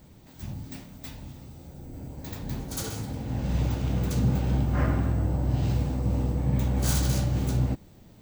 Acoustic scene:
elevator